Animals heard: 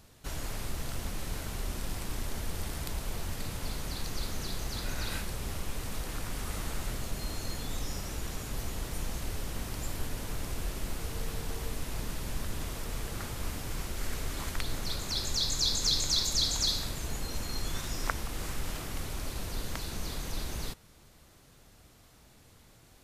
Black-and-white Warbler, Black-throated Green Warbler, Ovenbird